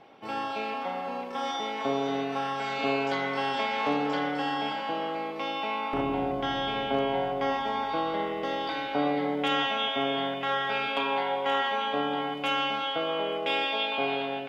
- take up a part of guitar piece
- generate a Pluck
- change the tempo
- change the height
- change the speed
- repeat
- select a part for insert a other pist
- change the gain
- change the height
- blend a overture
- blend a closing
- normalize